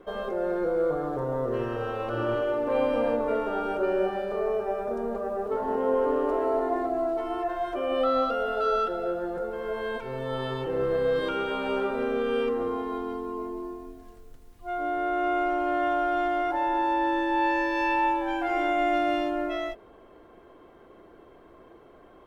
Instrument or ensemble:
wind octet